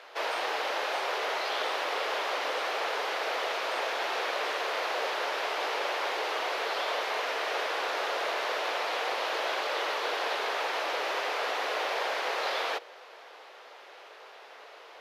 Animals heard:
Ovenbird, Yellow-bellied Flycatcher